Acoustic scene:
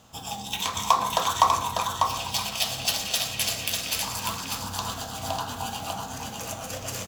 restroom